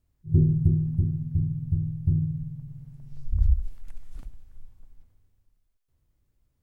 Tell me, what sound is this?
Metal Radiator Tapped Deep
Tapping on metallic object. Recorded in stereo with Zoom H4 and Rode NT4.
metal, radiator, tap, knocking, knock, heating, iron, tapping, object, metallic, deep, rhythmic, hollow